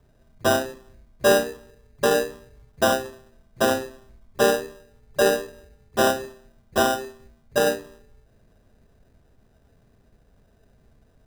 zulu 76 Gm PIANO 1
Roots rasta reggae
rasta, reggae, Roots